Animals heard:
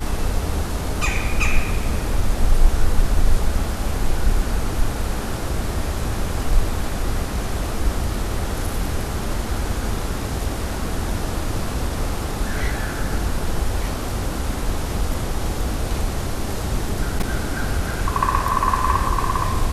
American Crow, Red-bellied Woodpecker, unidentified bird